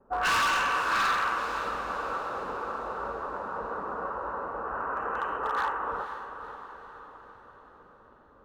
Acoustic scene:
elevator